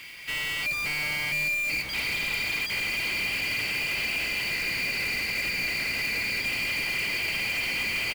A recording of a computer connecting to the internet with a dial-up connection. I only edited it a little bit, just condensing it and removing background noise.